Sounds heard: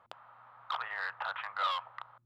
male speech and man speaking, speech, human voice